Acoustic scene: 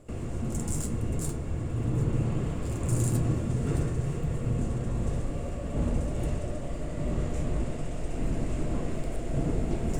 subway